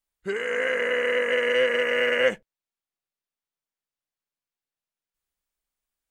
Alex-PitchedScream1
Pitched Scream recorded by Alex